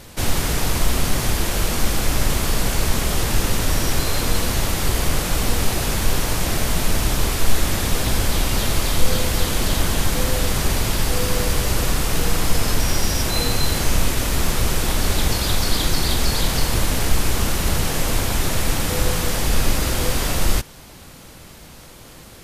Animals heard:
Black-throated Green Warbler, Mourning Dove, Ovenbird